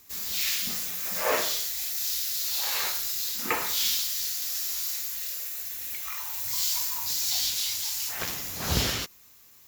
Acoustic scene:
restroom